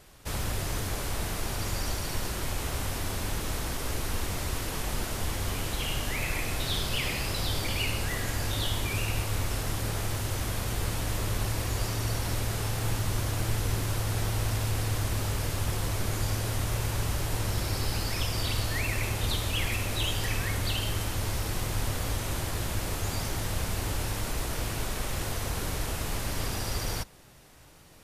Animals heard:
Black-headed Grosbeak, Orange-crowned Warbler, Pacific-slope Flycatcher